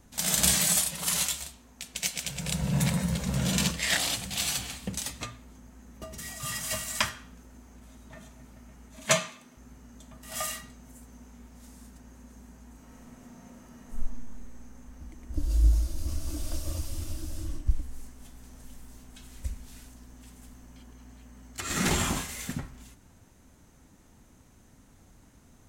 pots and pans / drawers
Pots and pans being slid across hardwood floor as well as wooden drawers opening and closing. just some various sound effects made for a stop-motion.
closing, drawers, opening, pans, pots, scraping, shuffle, sliding, sound-effects, wood